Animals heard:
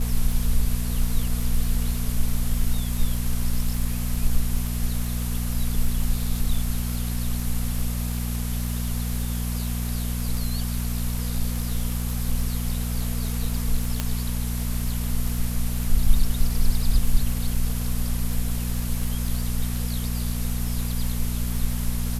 Eurasian Skylark